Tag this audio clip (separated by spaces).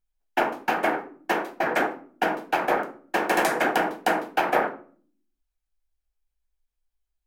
Bitcrush Bitcrushed Clap Distort Distorted Distortion Drum Drum-Bus Drum-Loop Drums Hat Hi High Loop mud Noise Rough Snare Split Stereo Thick Tom Vocode Vocoded Vocoder Washboard Wet Wide